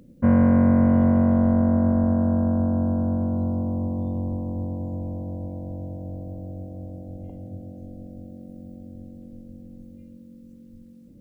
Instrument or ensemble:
harpsichord